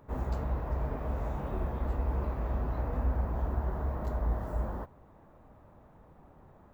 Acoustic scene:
residential area